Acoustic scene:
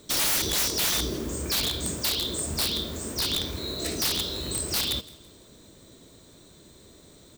park